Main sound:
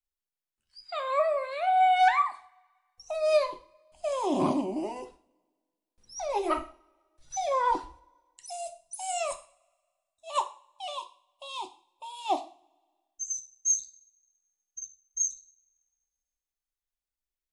dog bark